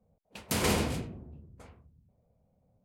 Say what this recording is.
small-metal-hit-14
Metal rumbles, hits, and scraping sounds. Original sound was a shed door - all pieces of this pack were extracted from sound 264889 by EpicWizard.
bell, blacksmith, hit, impact, nails, percussion, ting